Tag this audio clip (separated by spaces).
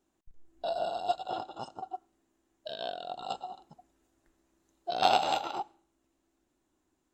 moan groan